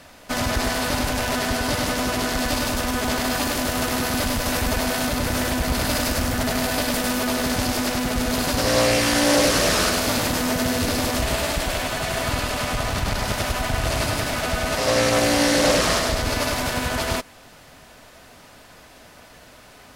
The sounds in this clip from Boise are hard to make a good record on. Our friend in Boise guess that this is about a spaceship that communicates with a beacon millions kilometers from our planet. The purpose may be navigation coordinates to find our little planet?
fantasy, sound, beacon, Space, communication, spaceship, aliens, design